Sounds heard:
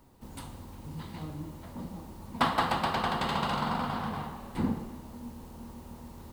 door, domestic sounds and home sounds